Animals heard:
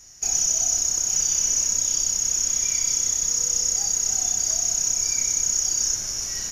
Buff-breasted Wren, Gray-fronted Dove, Rufous-fronted Antthrush, Spot-winged Antshrike